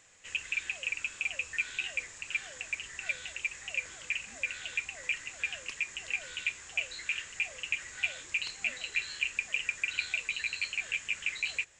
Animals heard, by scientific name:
Boana leptolineata, Physalaemus cuvieri, Scinax perereca, Sphaenorhynchus surdus